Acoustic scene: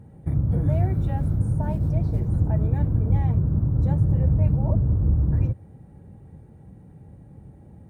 car